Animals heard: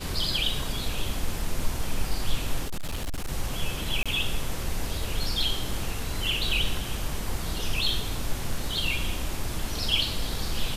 Ovenbird, Red-eyed Vireo